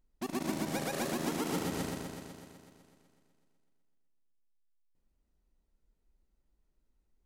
Retro Game Sounds SFX 129
shoot, sounddesign, soundeffect, freaky, sound, sfx, retrogame, weapon, sci-fi, fx, effect, gameover, electric, pickup, gun